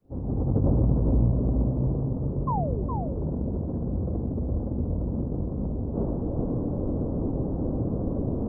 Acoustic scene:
residential area